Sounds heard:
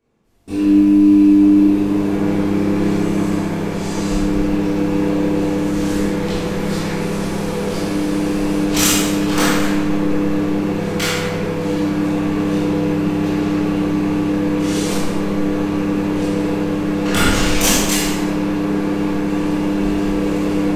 microwave, window open close